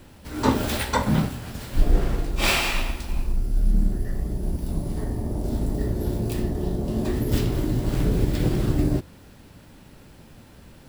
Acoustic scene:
elevator